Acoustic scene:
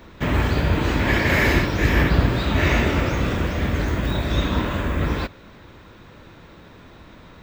residential area